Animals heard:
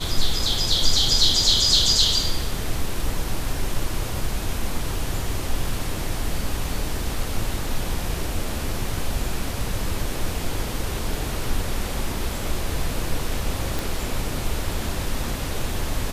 Ovenbird